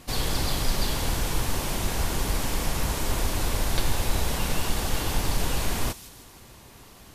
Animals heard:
Ovenbird, Scarlet Tanager